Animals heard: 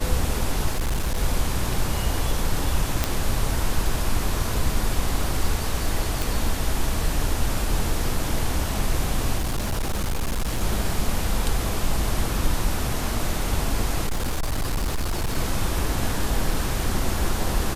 Hermit Thrush, Yellow-rumped Warbler